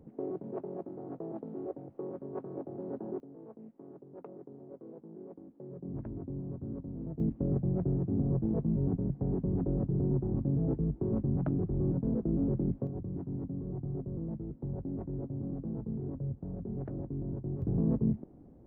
let the organ do the talking
loop, synth, organ, synthsizer, bassline, bass, groove, electronic, sylenth, ableton, techno, synthesizer